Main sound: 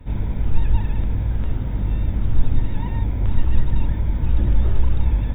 mosquito